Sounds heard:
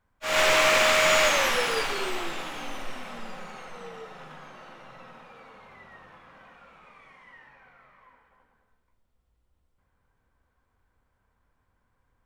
domestic sounds and home sounds